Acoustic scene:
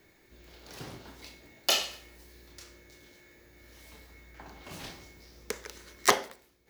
kitchen